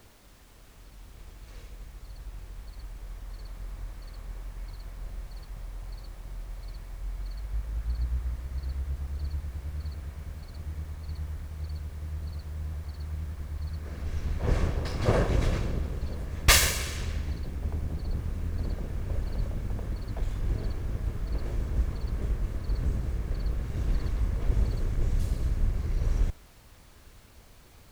Train at Ford Plant 2
Stereo recordings of a train in the train yard at the Ford Assembly Plant in St. Paul, MN. Recorded with a Sony PCM-D50 with Core Sound binaural mics.
engine, industrial